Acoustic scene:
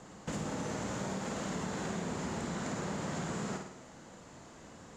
subway station